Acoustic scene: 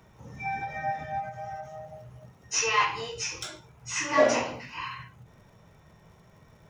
elevator